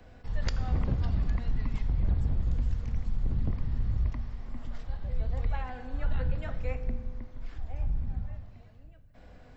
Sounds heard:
wind